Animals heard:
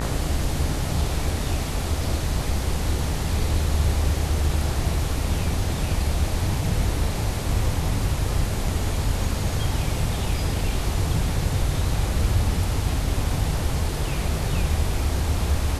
Tufted Titmouse